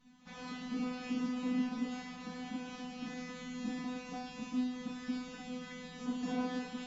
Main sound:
pump